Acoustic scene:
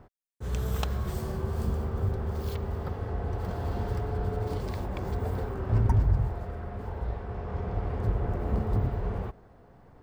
car